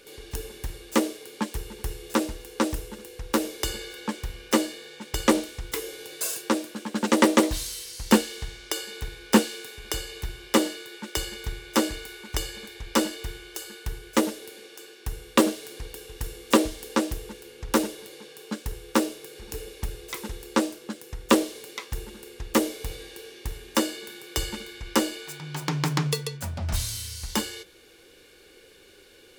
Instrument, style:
drum kit, funk